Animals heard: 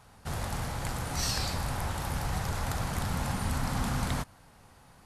Gray Catbird